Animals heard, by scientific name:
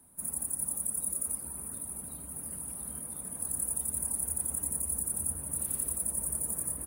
Tettigonia viridissima